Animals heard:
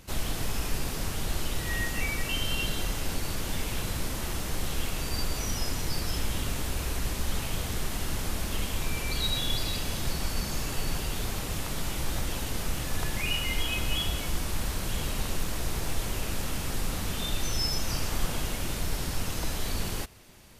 Hermit Thrush